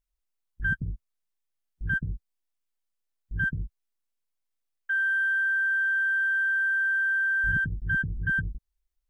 Synthesized heartbeat with heart monitor, goes from slowing to dead to fast, you should be able to cut to use the bits you want.